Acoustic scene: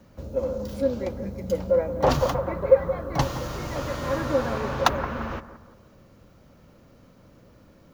car